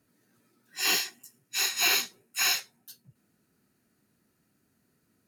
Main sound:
sniff